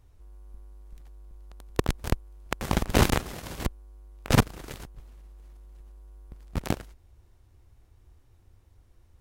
A sequence that reproduces the sonic signature of noisy audio equipements like turntables or any other noisy/creaky piece of gear. Created on a Roland System100 vintage modular synth.
hum, noise, vinyl-scratch, audio-equipment